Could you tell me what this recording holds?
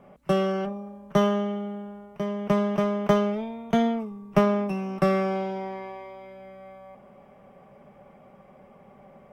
Sarod w/no processing. intro riff.